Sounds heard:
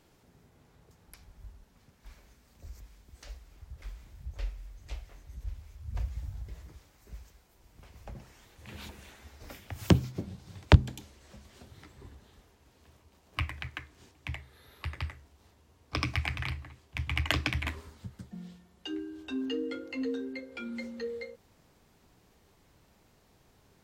footsteps, keyboard typing, phone ringing